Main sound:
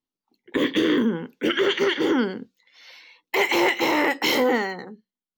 throat clearing